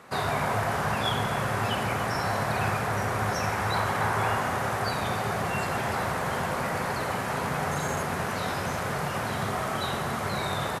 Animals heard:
Gray Catbird, Red-winged Blackbird